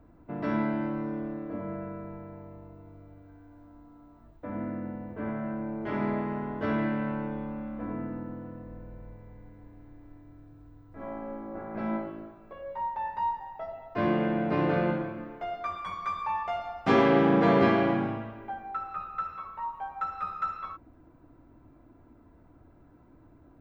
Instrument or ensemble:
solo piano